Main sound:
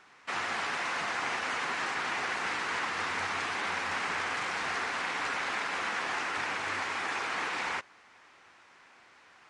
clapping